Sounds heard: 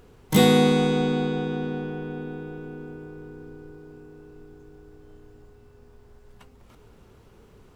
acoustic guitar, guitar, plucked string instrument, musical instrument, music